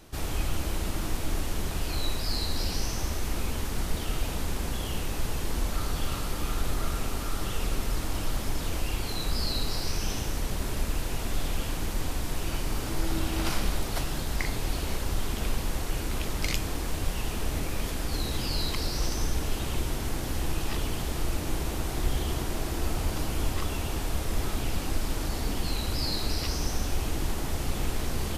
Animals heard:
American Crow, Black-throated Blue Warbler, Red-eyed Vireo